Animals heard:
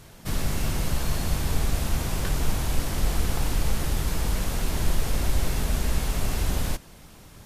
Black-throated Green Warbler, Red-breasted Nuthatch